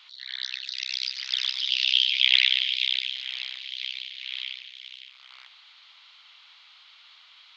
alien bug sound
alien, synth, insect, fx, bug